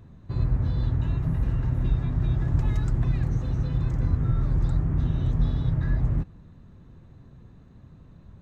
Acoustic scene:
car